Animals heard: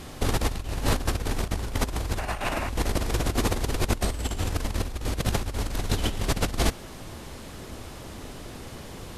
Red-eyed Vireo, unidentified bird